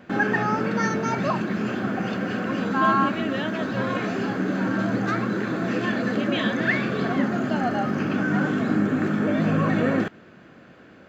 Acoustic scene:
residential area